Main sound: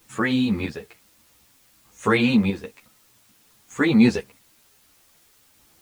speech